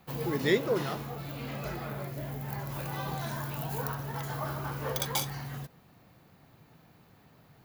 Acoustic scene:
restaurant